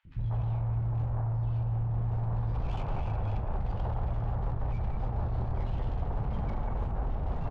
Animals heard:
Black-capped Chickadee, Gray Catbird, Red-eyed Vireo